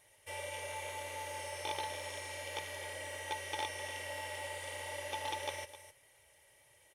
Seagate U5 - 5400rpm - Slow Spinup - BB
A Seagate hard drive manufactured in 2000 close up; spin up, writing, spin down.
(ST340823A)
disk, machine, drive, hard, hdd, seagate, rattle, motor